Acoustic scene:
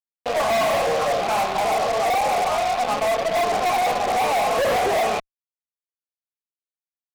crowded indoor